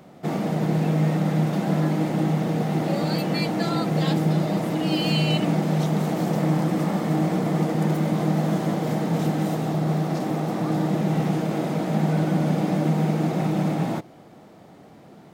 Grocery store freezer section
Freezer section at a grocery store
cold, fan, freezer, fridge, frozen, grocery, hum, ice, refrigerator, store